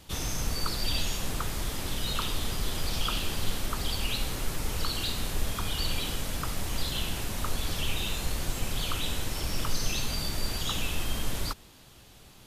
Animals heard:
Black-throated Green Warbler, Ovenbird, Red-eyed Vireo, Unknown Mammal